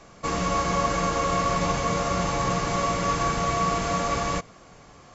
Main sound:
valve